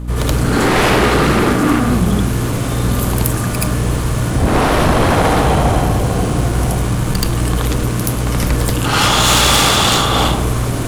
slow breath relax
male. slow deep breaths with different mouth shapes.